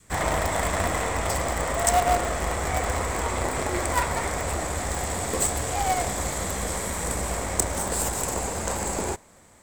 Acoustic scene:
street